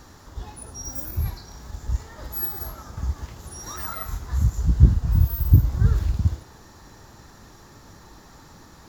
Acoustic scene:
park